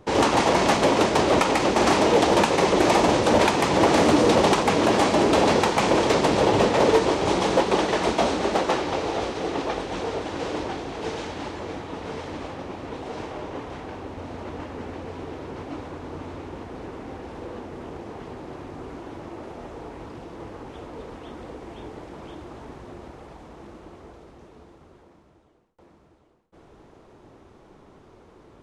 A diesel locomotive pulling about a dozen cars passes with whistle and the clacking of the wheels on the tracks. Stereo recording with Edirol R-09